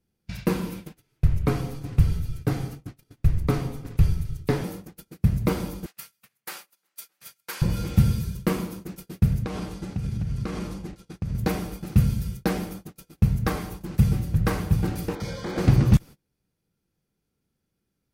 live groove big room drums
8 Bars of big live room drums with a groove shaker.
8-bars, big-room, drums, funky-drummer, groove